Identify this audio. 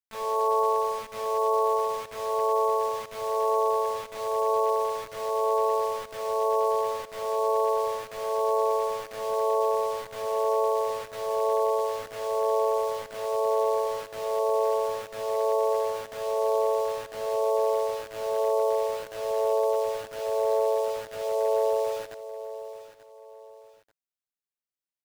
Long multisamples of a sine wave synthesized organ with some rich overtones, great singly or in chords for rich digital organ sounds.
drone, multisample, organ, pad, synth